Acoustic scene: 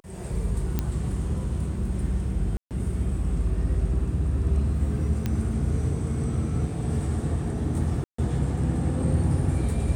bus